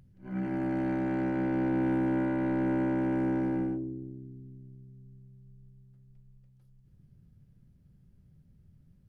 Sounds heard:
bowed string instrument, musical instrument, music